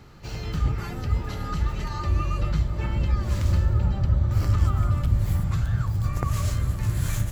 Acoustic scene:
car